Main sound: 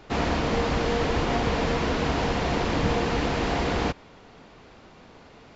fan